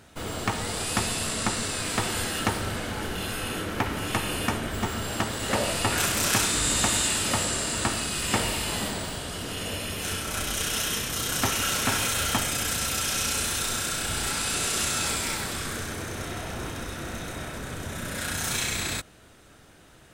Originally put together for an audio drama for Misfit's Audio to replicate the sounds of construction taking place beneath ground level, hence the reverb.
There is also a version in the same pack without the reverb.